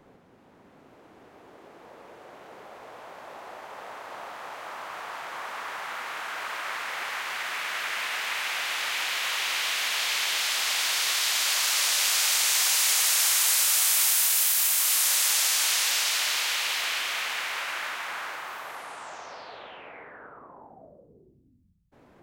Lunar Uplifter FX 2
For house, electro, trance and many many more!
lunar, uplifter